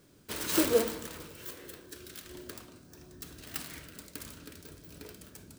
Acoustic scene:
elevator